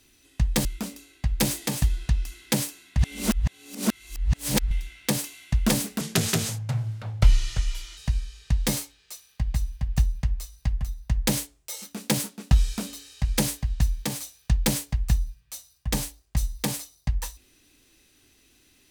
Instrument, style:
drum kit, rock